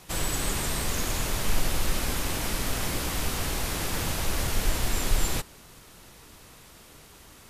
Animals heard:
Golden-crowned Kinglet, Mountain Chickadee